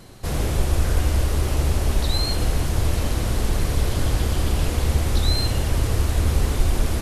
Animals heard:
Eastern Wood-Pewee